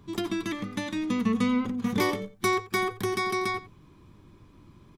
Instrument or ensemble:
acoustic guitar